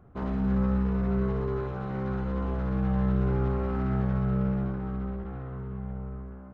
this is a sustained cello C note that i ran into a mic to a korg synth that went into a peavy km50 it has also been edited in logic to make it extra longer and stringier